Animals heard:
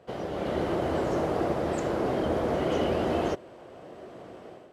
Crimson-fronted Parakeet